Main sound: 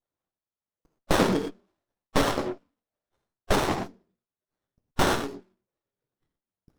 cough